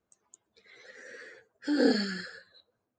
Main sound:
sigh